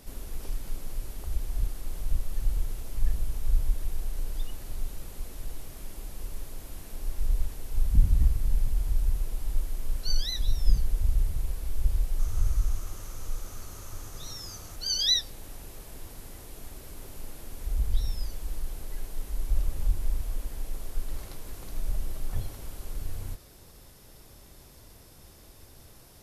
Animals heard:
Hawaii Amakihi